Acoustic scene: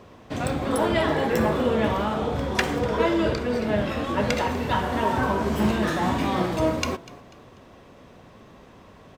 restaurant